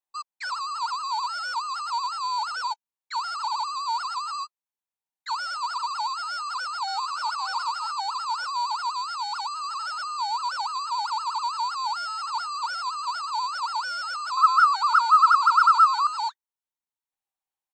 Creepy Ring Modulation (Hellraiser style)
Attempt to recreate the ringmod effect that sounds the first time the cenobites appear in the 1987 original Hellraiser movie. Recreated with a Roland JD-Xi + Protools + Roland Quad-Capture.
1987, Ring, effect, synth, Modulation, creepy, Hellraiser, Ring-Modulation, fx